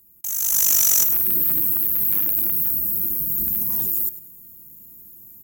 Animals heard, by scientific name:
Tettigonia cantans